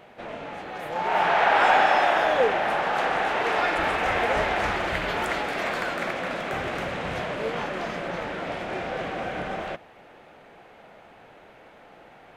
Football-match Crowd Cheer Ambience .stereo
Starts and builds with a cheer that is rather distant.
Recording of the football game at Wimbledon Stadium, sitting in the upper stands so the main body of the cheering crowd is rather distant leading to some losses in the high frequency bands.
Recorded in stereo with spaced A/B Omni
soccer, cheers, fans, shouting